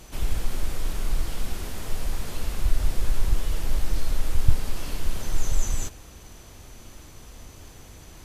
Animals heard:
American Redstart